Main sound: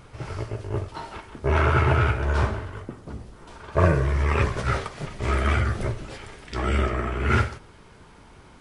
dog bark